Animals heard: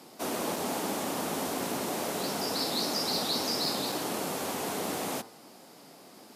Common Yellowthroat